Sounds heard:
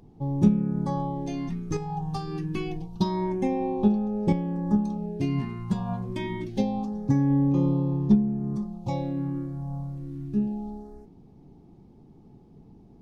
guitar, plucked string instrument, musical instrument, music